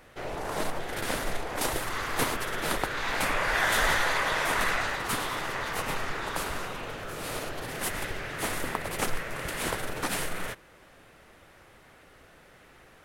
Geiser - Iceland
A geiser, so a lot of noise